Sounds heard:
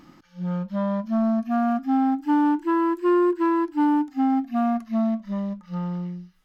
wind instrument and woodwind instrument, musical instrument, music